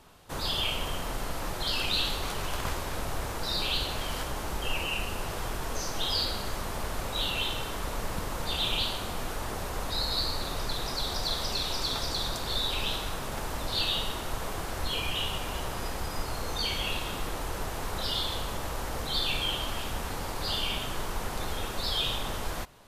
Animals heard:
Black-throated Green Warbler, Ovenbird, Red-eyed Vireo